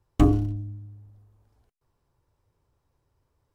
Plucking a rubber band that is strung over some styrofoam. Kind of sounds like a bad cello or something. Recorded with an AT4021 mic into a modified Marantz PMD 661.